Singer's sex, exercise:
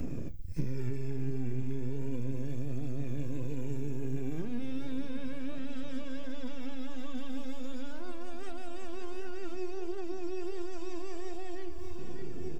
male, long tones